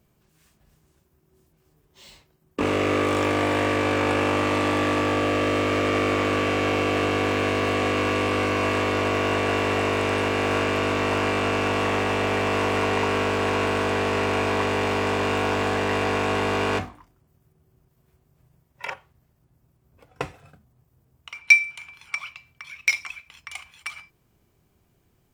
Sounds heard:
coffee machine, cutlery dishes